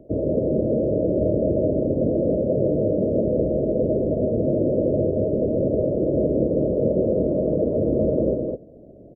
drone-like soundscape, nice to use as a sub-layer for dark atmospheres.This was created in MAX/MSP in a study of noise-processings.